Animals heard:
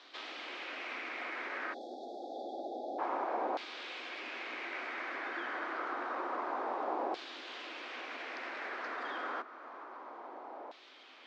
Northern Flicker